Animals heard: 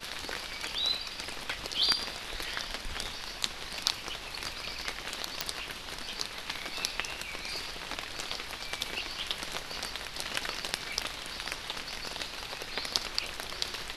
Apapane, Iiwi, Red-billed Leiothrix